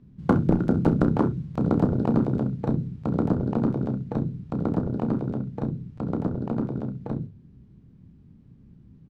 Short rhytms. Drumlike instruments.